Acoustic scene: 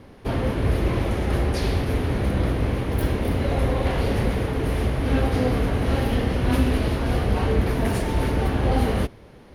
subway station